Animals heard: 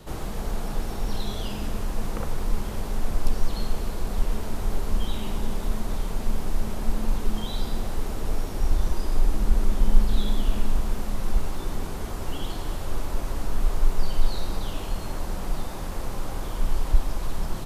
Black-throated Green Warbler, Blue-headed Vireo, Ovenbird